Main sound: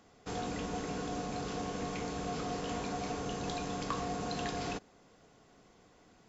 pump